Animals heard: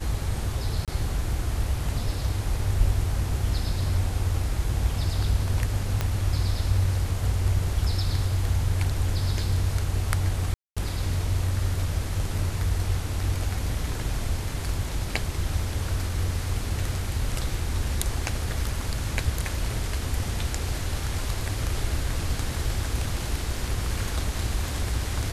American Goldfinch